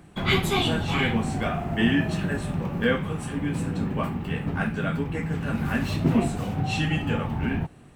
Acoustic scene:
bus